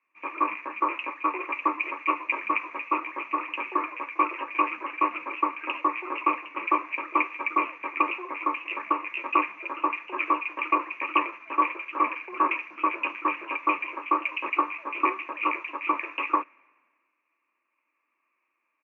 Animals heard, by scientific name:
Boana faber, Leptodactylus latrans, Sphaenorhynchus surdus